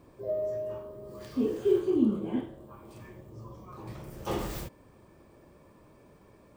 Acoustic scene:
elevator